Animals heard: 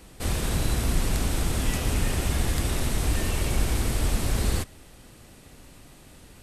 Scarlet Tanager